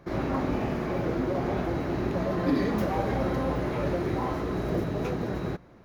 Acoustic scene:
subway